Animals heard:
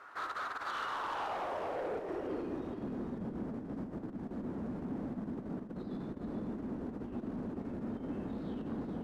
Blue-headed Vireo, Hermit Thrush